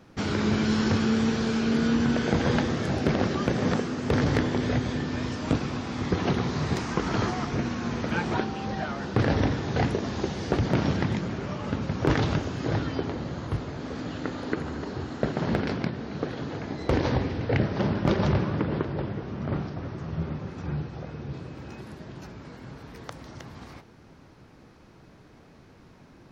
Fireworks-Street2
Walking down a semi-busy street with fireworks exploding in the background. Cars and trucks driving by. Similar to a street with explosions or gunshots in the background. Clip # 2.